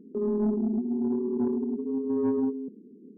ROMAGNOLI Marine 2016 2017 hypotheticalstarship
The idea is to give the impression of a strange object movement, like a starship. The sound was made from a tone DFTM to which I applied a reversal of direction, a reverberation , while changing the speed and height (working on the bass and treble)
Selon Schaeffer:
N continu tonique
Masse: son seul tonique
Allure: vivante
Timbre: Brillant
Grain: légèrement granuleux
Dynamique: attaque douce et lente
Profil mélodique: Serpentine
Profil de masse: Calibre
science-fiction, strange, atmosphere